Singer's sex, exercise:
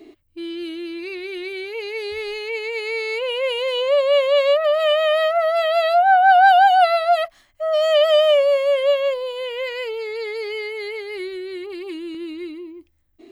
female, scales